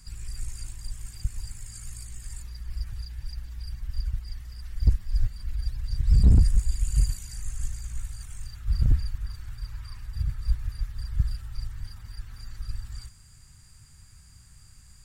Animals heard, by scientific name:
Tettigonia cantans